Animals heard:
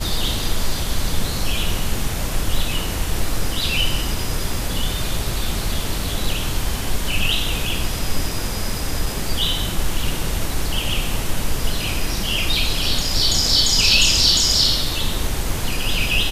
Dark-eyed Junco, Ovenbird, Red-eyed Vireo